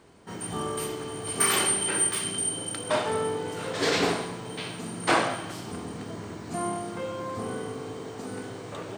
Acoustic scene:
cafe